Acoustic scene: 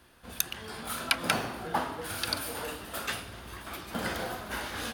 restaurant